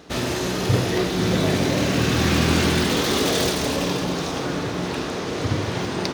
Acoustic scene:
residential area